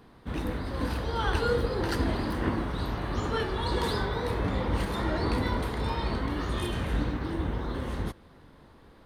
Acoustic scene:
residential area